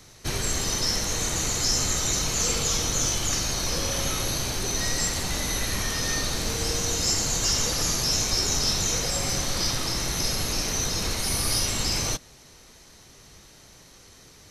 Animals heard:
Amazonian Motmot, Black-faced Antthrush, Undulated Tinamou, unidentified bird